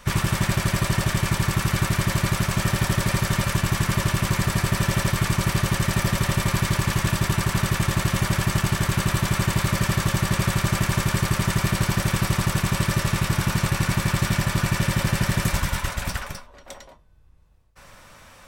Go kart start
The 6.5HP drift 2 go-kart starts on the second pull
Go, kart, start